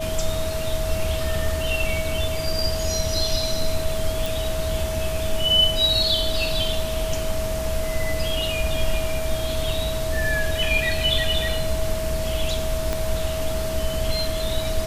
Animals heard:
Eastern Wood pewee, Hermit Thrush, Red-eyed Vireo